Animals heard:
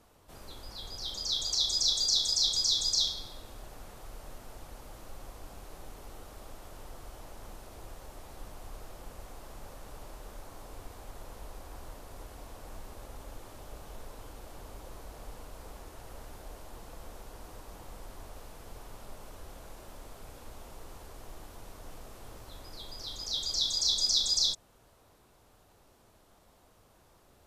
Ovenbird